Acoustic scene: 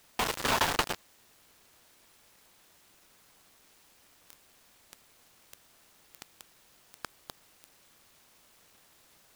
kitchen